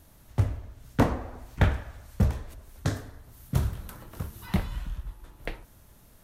walking up stairs